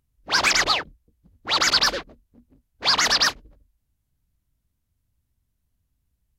Simple vinyl record scratches using a turntable.